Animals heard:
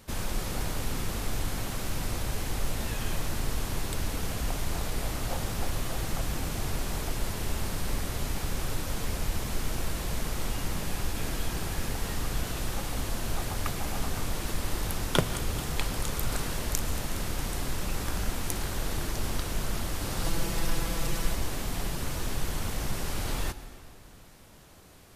Blue Jay